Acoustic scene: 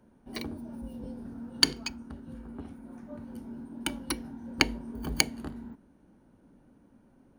kitchen